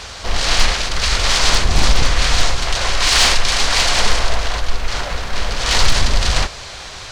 Inside car raining outside
Recorded from inside my car. I decided to make the best of it, while waiting for a new battery to show. The car just stopped so i pushed it to the nearest parking lot in the city of Varde, in Denmark. In this recording you can hear city traffic passing by, some wind and a lot of rain tapping on the windows and roof of the car.
Recorded with a TSM PR1 portable digital recorder, with external stereo microphones. Edited and in Audacity 1.3.5-beta.